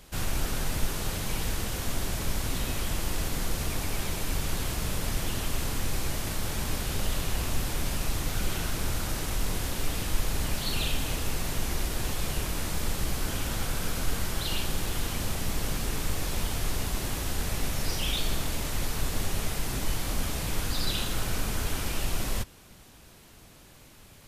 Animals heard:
Red-eyed Vireo